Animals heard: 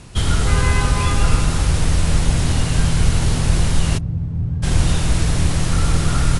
American Crow, Blue-headed Vireo